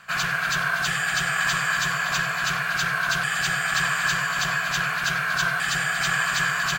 15 inside engine of spaceship
Inside engine of spaceship
scifi, spaceship, engine